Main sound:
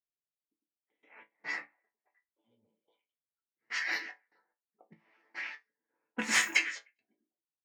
sneeze